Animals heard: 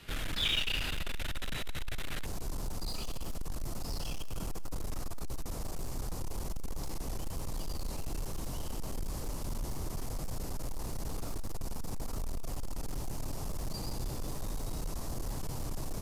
Eastern Wood pewee, Red-eyed Vireo, Scarlet Tanager